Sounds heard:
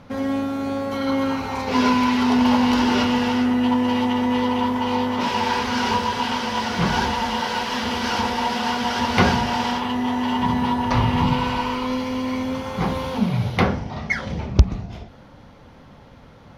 coffee machine